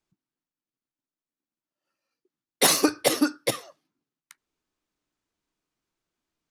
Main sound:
cough